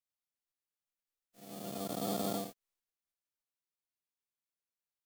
Electric Arc
Is a typical electric sound that you hear if a high voltage spark is created.
Created with "pure data" (with my own patch which bases on Pulsar Synthesis) and recorded with Audacity.
arc, electric, electric-arc, high-voltage, ladder-sound, sparks